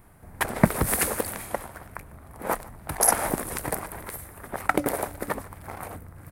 Kicking a pile of gravel. Several particles hitting a metal fence a few feet away. Then trying to brush it back together with feet, "accidentally" hitting a plastic bottle.